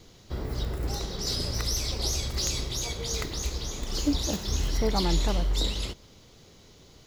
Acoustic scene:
park